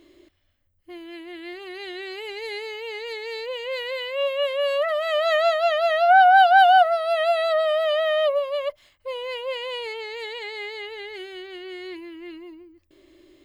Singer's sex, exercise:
female, scales